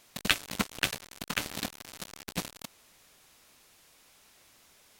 An unexpected, crunchy "glitch" sound that resulted from mixing up the Line In/Line Out ports when processing music from a cassette tape. Even though I mixed things up, it managed to spit out this sound.
unexpected, found-sound, glitch